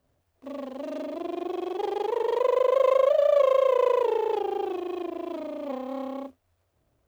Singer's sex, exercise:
female, scales